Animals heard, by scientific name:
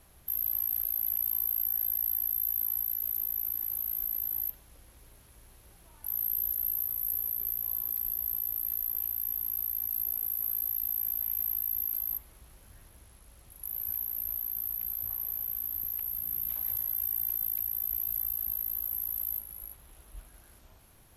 Cyphoderris monstrosa